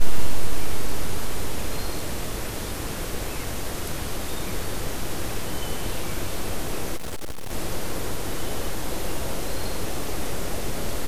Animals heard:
Hermit Thrush